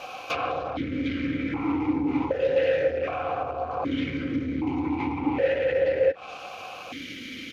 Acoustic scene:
restroom